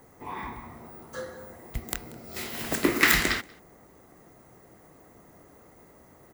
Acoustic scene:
elevator